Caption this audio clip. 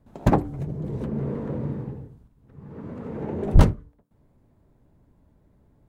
16 - Sliding door - opening and closing
Close perspective, inside
CZ, Czech, Pansk, Panska